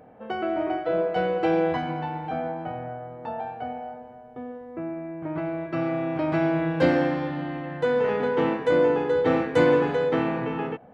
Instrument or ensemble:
solo piano